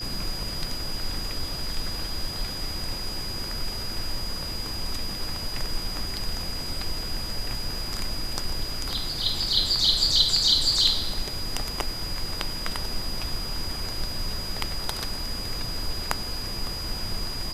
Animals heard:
Ovenbird